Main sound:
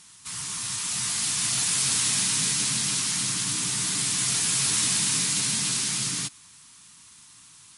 waves